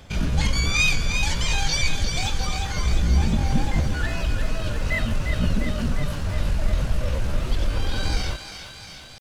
Fowlsheugh Nature clifftop seabird colony
Fowlsheugh is a coastal nature reserve in Kincardineshire, northeast Scotland, known for its seventy metre high cliff formations and habitat supporting prolific seabird nesting colonies, of which you can hear a few. The recording was done in April 2010, using 2 Shure WL183 microphones and a R-09HR recorder.
cliff, flickr, northsea, seagulls, ocean, field-recording, scotland, seabirds